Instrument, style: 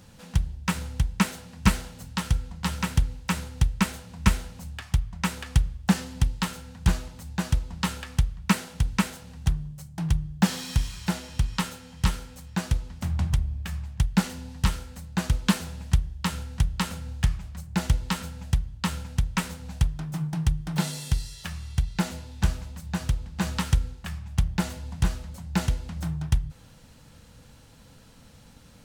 drum kit, jazz